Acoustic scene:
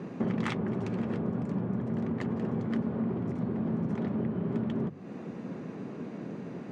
car